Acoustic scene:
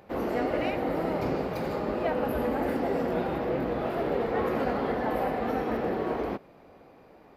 crowded indoor